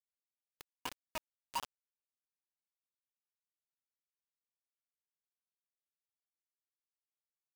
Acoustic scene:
car